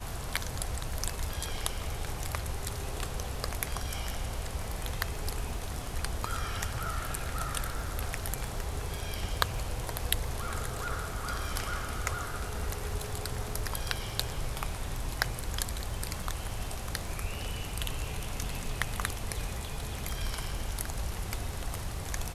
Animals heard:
American Crow, Blue Jay, Great Crested Flycatcher, Northern Cardinal